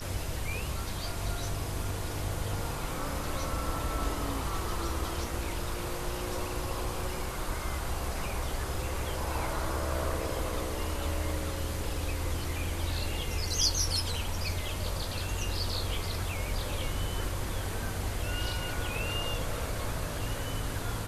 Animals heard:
Blue-naped Mousebird, Brimstone Canary